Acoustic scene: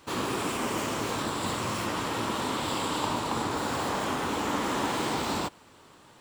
street